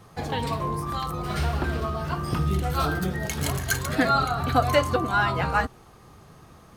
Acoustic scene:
crowded indoor